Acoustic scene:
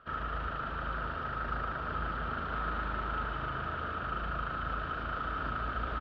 street